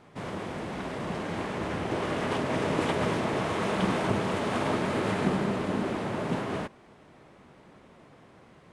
WATRWave General Waves Hitting A Cliff 01 JOAO ARAUJO PL
Recorded in Cascais, Portugal.
Edited and de-noised.
Use it for whatever you need.